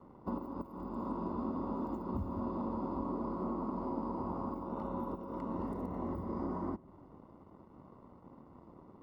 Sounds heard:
keychain, vacuum cleaner